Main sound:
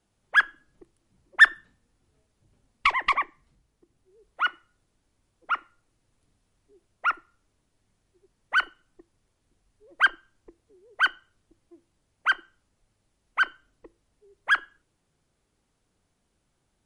bird chirp